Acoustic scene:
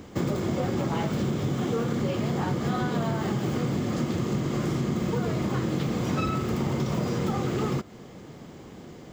subway